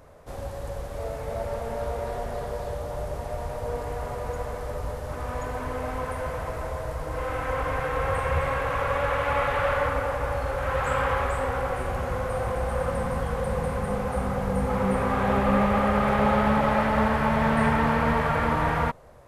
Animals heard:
unidentified bird